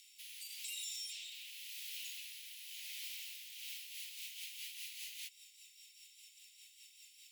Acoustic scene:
elevator